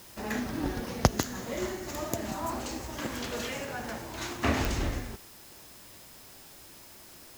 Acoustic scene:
crowded indoor